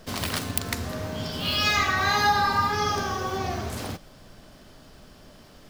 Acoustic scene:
cafe